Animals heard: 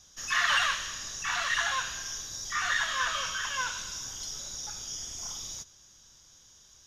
Mealy Parrot